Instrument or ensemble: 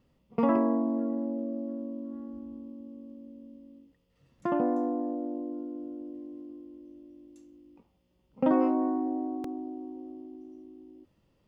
electric guitar